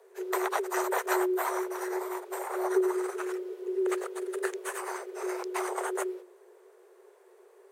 Small pieces of metal being ground against each other
Swooshing, Grinding